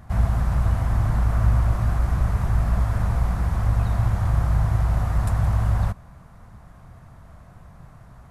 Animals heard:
American Goldfinch